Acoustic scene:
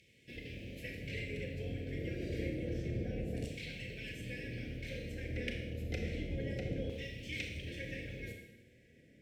car